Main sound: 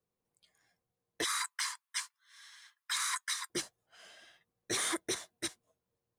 cough